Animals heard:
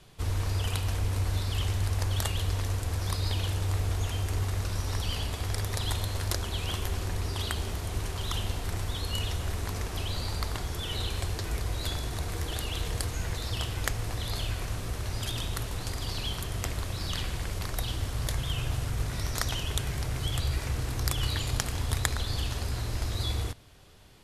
Eastern Wood-Pewee, Red-eyed Vireo, White-breasted Nuthatch